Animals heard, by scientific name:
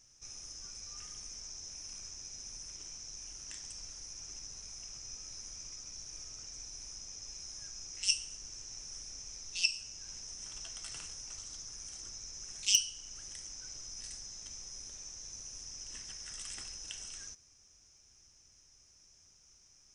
Dendropsophus minutus